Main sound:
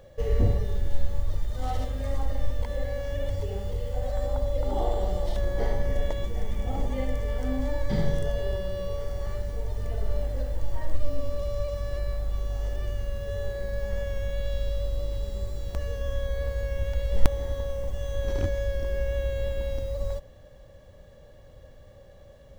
mosquito